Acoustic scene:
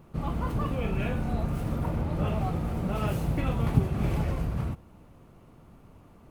bus